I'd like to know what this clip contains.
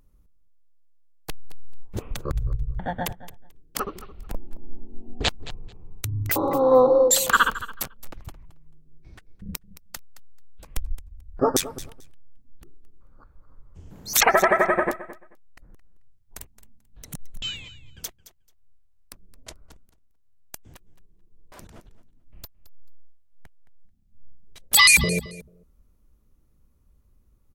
this is what seagulls sound like through dfx-Scrubby-VST's ears... Funny shkriekss here and there (remix of crk365's seagulls).
mangled, useless, funny